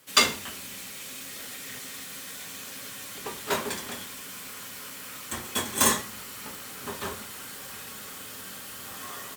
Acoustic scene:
kitchen